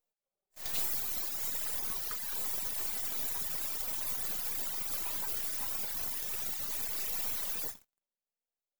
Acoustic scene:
restroom